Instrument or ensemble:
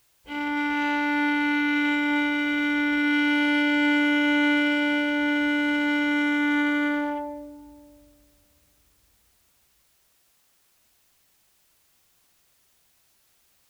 viola